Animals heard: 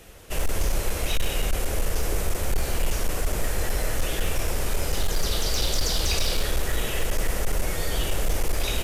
Black-capped Chickadee, Ovenbird, Red-eyed Vireo